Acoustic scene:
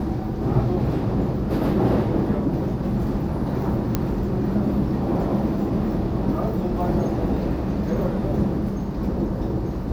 subway